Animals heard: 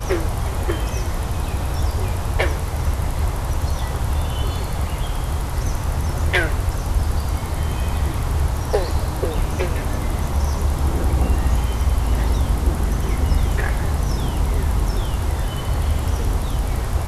Eastern Kingbird, Northern Cardinal